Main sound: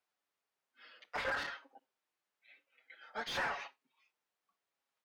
sneeze